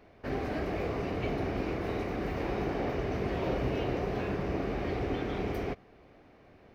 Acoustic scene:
subway